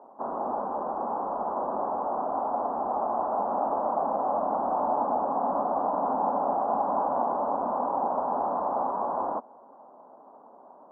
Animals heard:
Common Yellowthroat, Song Sparrow